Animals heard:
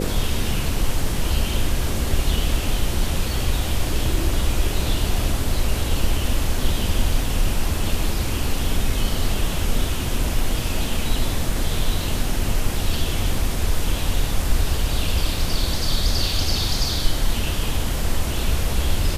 Ovenbird, Red-eyed Vireo